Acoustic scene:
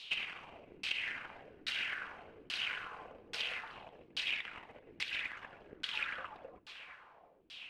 kitchen